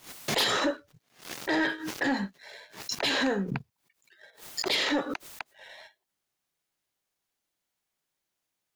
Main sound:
cough